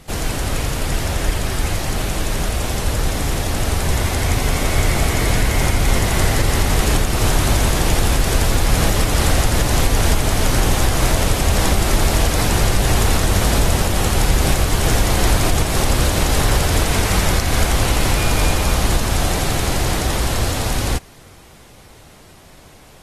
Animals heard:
unidentified bird